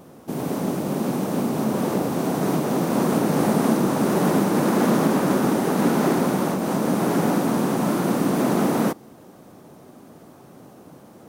high wind 2
This is an imitation of hurricane force winds i made up by squirting compressed air across the mess of my mic. unprocessed raw sound.
hurricane, wind